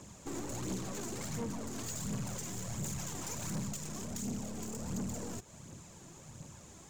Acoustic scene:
residential area